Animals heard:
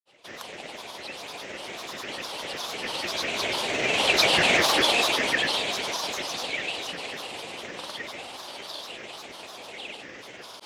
Ovenbird, Red-eyed Vireo